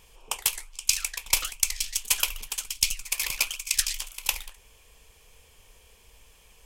Chinese Stick Remix wah 69
A Chinese Stick percussion played by a drummer and re-mixed with some effect like wah-wah and phaser.